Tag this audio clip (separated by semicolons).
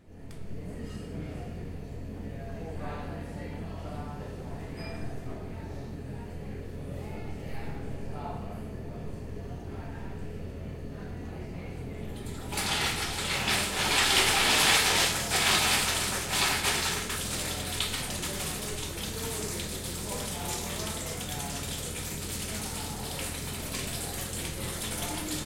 flush; Lavatory; pub; toilet; urinal